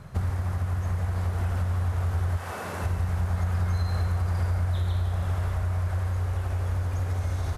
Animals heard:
Northern Cardinal, Song Sparrow